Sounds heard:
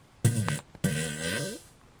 fart